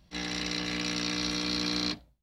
coffee maker noise
Buzzing sound emitted from a coffee maker. Recorded 02/17/2017.